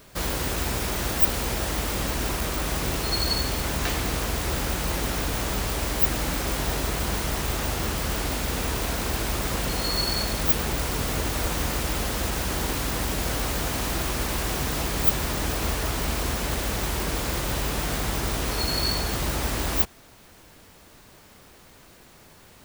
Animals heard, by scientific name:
Phaneroptera falcata